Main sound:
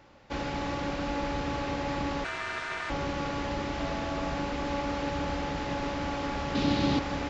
fan